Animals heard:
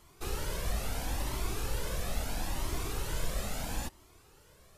Golden-crowned Kinglet